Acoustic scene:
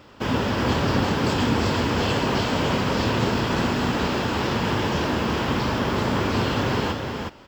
residential area